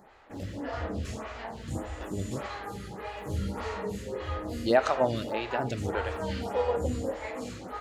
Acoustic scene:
cafe